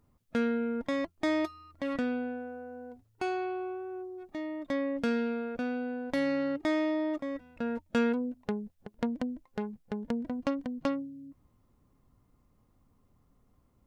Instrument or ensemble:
acoustic guitar